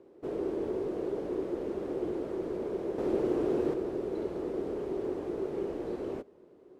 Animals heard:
Black-headed Grosbeak